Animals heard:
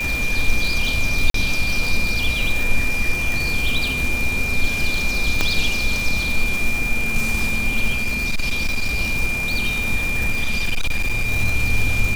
Black-and-white Warbler, Chestnut-sided Warbler, Eastern Wood pewee, Ovenbird, Red-eyed Vireo